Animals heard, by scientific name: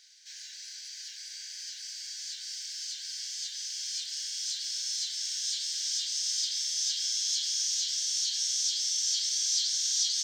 Neotibicen winnemanna